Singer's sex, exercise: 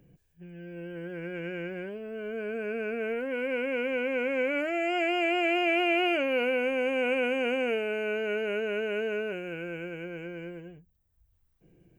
male, arpeggios